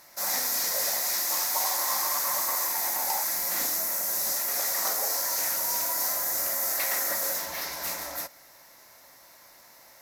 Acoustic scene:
restroom